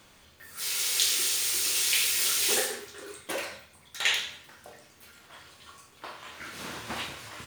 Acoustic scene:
restroom